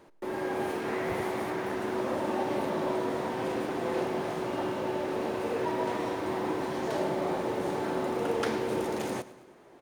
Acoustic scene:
subway station